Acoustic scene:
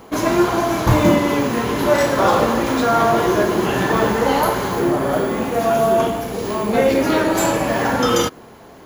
cafe